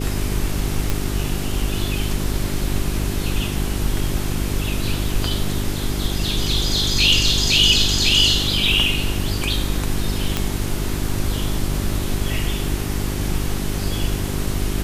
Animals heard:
Great Crested Flycatcher, Ovenbird, Red-eyed Vireo